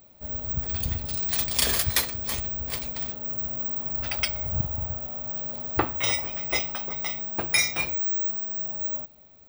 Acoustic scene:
kitchen